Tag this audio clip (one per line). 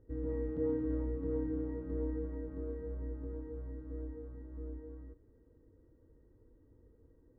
synthesizer
Ambient
Sound-Design
Cinematic
Filtered
Atmosphere
Synth